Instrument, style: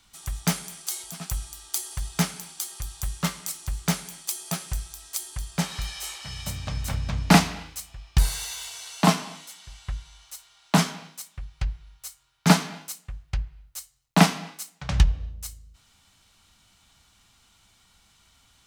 drum kit, rock